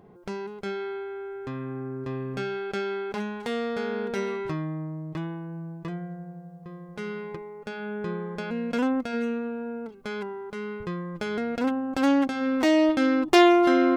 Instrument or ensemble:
acoustic guitar